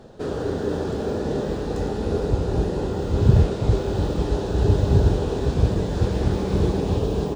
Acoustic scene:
elevator